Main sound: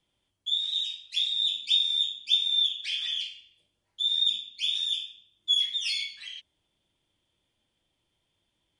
shout